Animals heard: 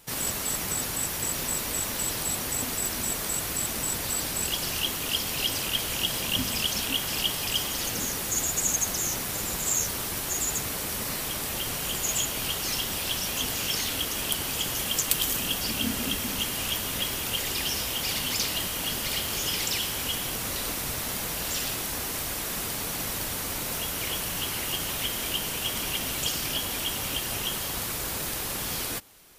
Speckle-fronted Weaver, Yellow-breasted Apalis